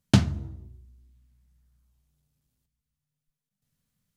Low Tom Of God Wet 010
realistic, tom, pack, kit, drumset, low, set, drum